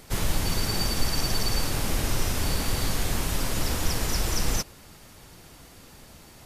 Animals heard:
Black-throated Green Warbler, Blackburnian Warbler, Dark-eyed Junco